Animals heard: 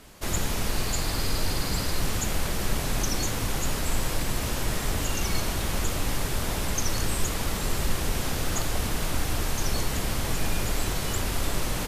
Hermit Thrush, Pine Warbler